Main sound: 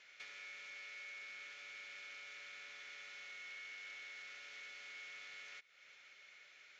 pump